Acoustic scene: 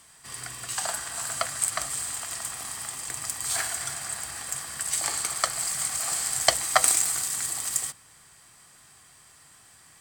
kitchen